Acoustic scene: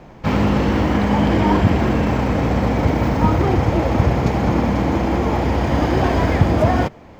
street